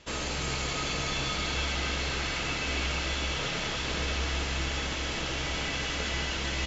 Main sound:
fan